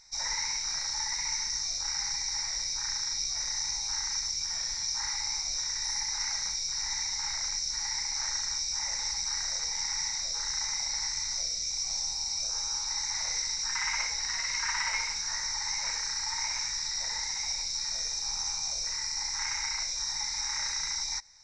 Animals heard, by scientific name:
Boana albopunctata, Physalaemus cuvieri